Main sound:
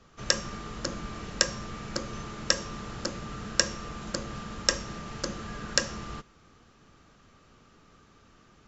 valve